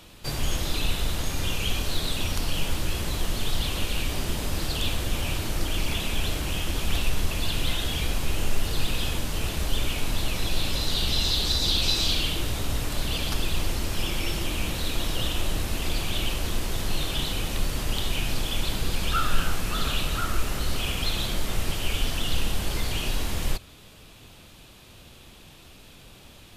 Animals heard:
American Crow, Ovenbird, Red-eyed Vireo, Song Sparrow